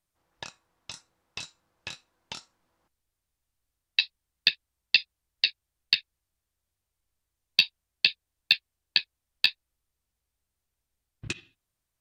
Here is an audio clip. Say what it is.
processed sticks
Various processed hits from Zildjian drum sticks that came with Rock Band. Recorded through a Digitech RP 100. Various effect settings.